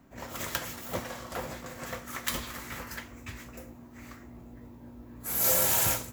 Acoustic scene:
kitchen